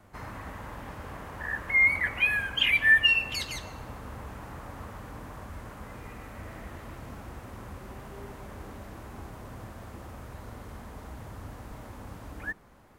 blackbird urban garden
This was the original recording of a blackbird singing in the garden. I used this with some processing to make a clean version of it. Zoom H1